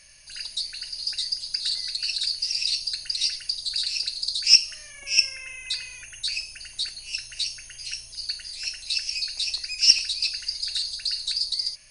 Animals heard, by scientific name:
Dendropsophus minutus, Dendropsophus nanus, Leptodactylus podicipinus, Physalaemus albonotatus